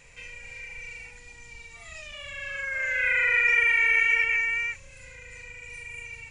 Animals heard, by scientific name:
Physalaemus albonotatus